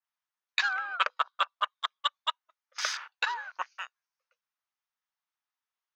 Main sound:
laughter